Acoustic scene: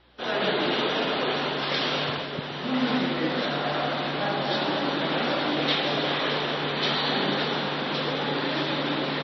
subway station